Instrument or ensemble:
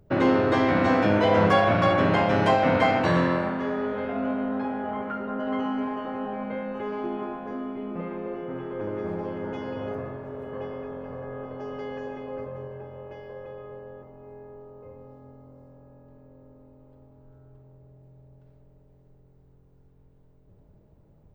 solo piano